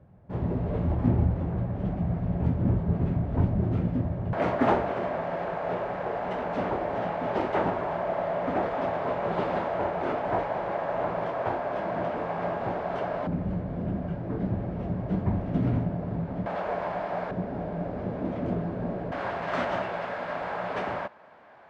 between passenger wagons 20130329 3
Sound between passenger wagons. Outdoor.
Recorded: 29-03-2013.
travel, railway